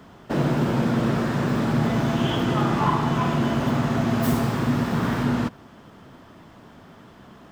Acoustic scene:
subway station